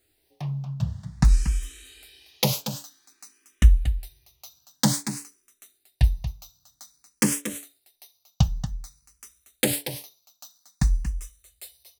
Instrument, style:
drum kit, rock